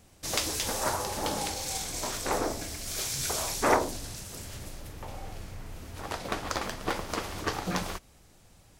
Ambiance sonore réalisé le 20 mars 2013 par la classe de Jérôme Euphrosine au Lycée Français de Barcelone avec l'intervenant de musique José Carrasco.
animals, storm, Jungle, rain